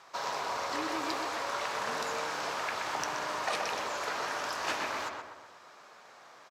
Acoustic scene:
park